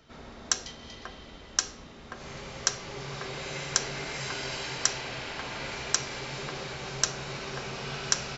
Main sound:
valve